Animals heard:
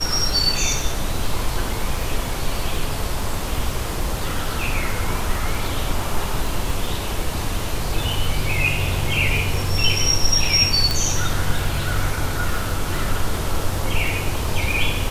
American Crow, American Robin, Black-throated Green Warbler, Red-eyed Vireo, Veery